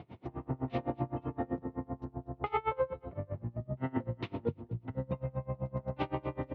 Smooth 68.3 CM
These loops are a set of slow funk-inspired jazz loops with notes of blues overlaying a foundation of trap drums. Slow, atmospheric and reflective, these atmospheric loops work perfectly for backgrounds or transitions for your next project.